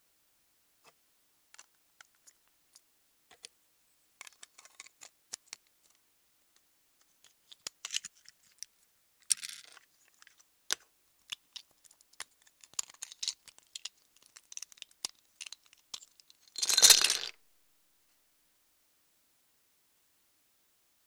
Assembling LEGO bricks
LEGO bricks being manipulated.
{"fr":"Assembler des LEGO","desc":"Des briques LEGO manipulées.","tags":"lego brique brick briques bricks assembler manipuler construire plastique"}
assemble, assembling, bricks, constructing, lego, legos, plastic